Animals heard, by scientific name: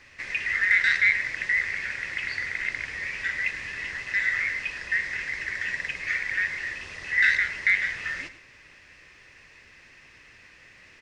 Boana bischoffi, Boana leptolineata, Sphaenorhynchus surdus